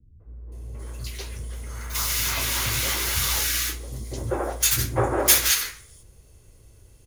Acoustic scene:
kitchen